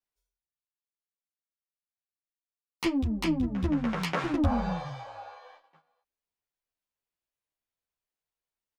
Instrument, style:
drum kit, hiphop